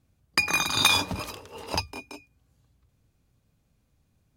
Box Of Bottles Put In FF252
Multiple bottles moving and sliding around in a box. Glass-on-glass tinging, rolling bottles, medium to high pitch, robust.
bottles-in-box, glass-on-glass